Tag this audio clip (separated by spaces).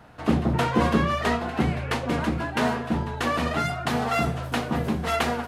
ambience atmosphere brass fragments improvisation noise tapas